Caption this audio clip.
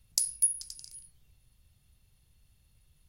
Shell 9mm luger 08
A large pack with a nice variety of bullet shells landing on the ground. (Just for you action film people :D)
I would like to note, however, something went wrong acoustically when recording the big .30-06 shells dropping to the ground (I think my recorder was too close when they hit) and so they have some weird tones going on in there. Aside from that, the endings of those files are relatively usable. If anyone can explain to me what went on technically, I would appreciate that as well.
All shells were dropped onto clean concrete in a closed environment, as to maintain the best possible quality level. (I had film work in mind when creating these.)
bullet-shell, ding